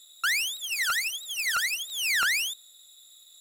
sirene alarm
It's an all synthetized sound, created on audacity. I wanted to recreat a basic emergency alarm, which can be use for cops, firemen or ambulance.
I started by creat a track, then I add Chirps. After, I duplicated the track and make a stereo of both. After, I copy and stick multiples times my sound. After, I chossed to raise the speed of the track, twice. I also modified a little bit the height. Then, I normalized the track.
Je pense que c'est un son répété formant un groupe tonique, au timbre harmonique éclatant voir acide, dynamique et au grain lisse.
ambulance, danger, siren, alarm, cops, police, warning, emergency